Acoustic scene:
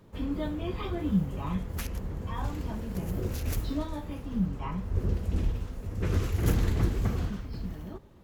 bus